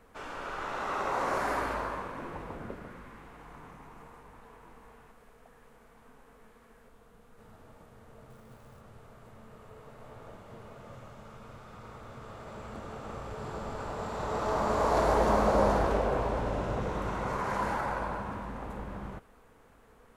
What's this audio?
Zoom H5 mid-distance pass-by recording